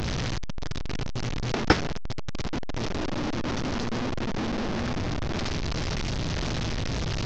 FLASHLIGHT ROLL
A flashlight dropping and rolling on a hardwood floor.
break, drop, flashlight, rolling